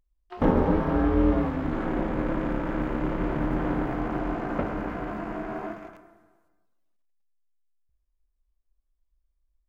Sound of stretching arm created with a hydraulic cylinder.